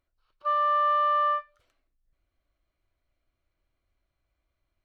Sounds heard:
wind instrument and woodwind instrument, musical instrument, music